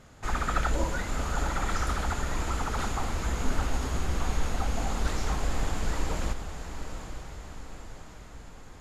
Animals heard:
Hoffmann's Woodpecker